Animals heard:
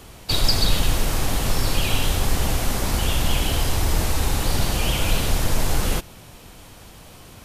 Ovenbird, Red-eyed Vireo